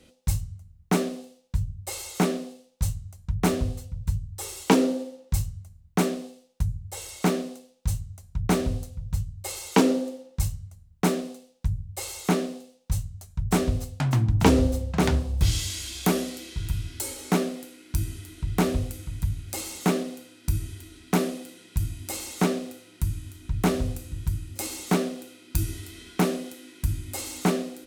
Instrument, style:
drum kit, funk